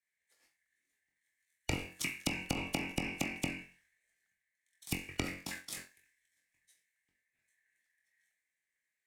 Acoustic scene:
kitchen